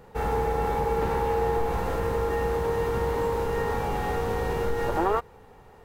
HLS273 Sirene von Hörmann. Aufgenommen in Köln-Niehl bei der Sirenenprobe vom 10.10.2015 im Raum Köln.
Signal: Warnung. Aufnahme über Kompressorfunktion verstärkt.
HLS273 mechanical Siren manuf. by Hörmann. Recorded in Cologne-Niehl at the big siren-testing in october 2015.
Signal: All-clear. Recording was amplified using the compressor-function.